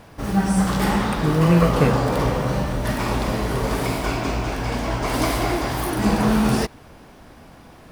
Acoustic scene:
cafe